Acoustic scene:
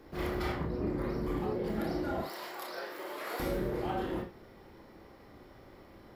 residential area